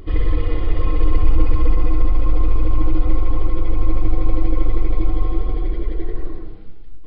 Monster growl
A simple growl to be used for large creatures
animal, beast, beasts, creature, creatures, creepy, dinosaur, dragon, groan, growl, growling, growls, horror, lion, monster, noise, noises, processed, roar, scary, snarl, tiger, vocalization, voice, zombie